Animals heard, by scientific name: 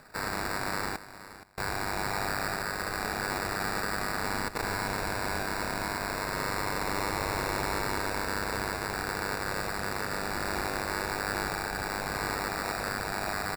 Ruspolia nitidula